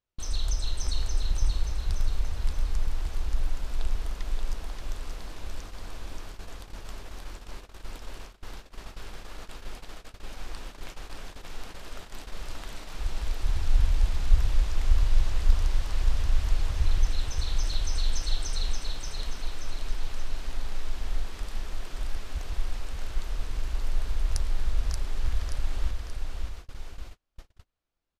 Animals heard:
Ovenbird